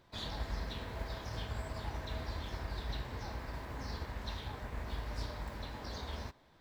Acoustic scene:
park